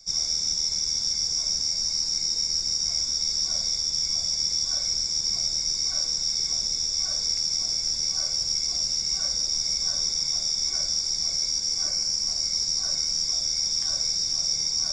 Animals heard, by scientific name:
Physalaemus cuvieri